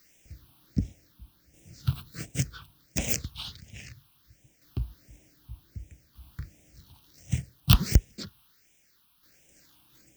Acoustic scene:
kitchen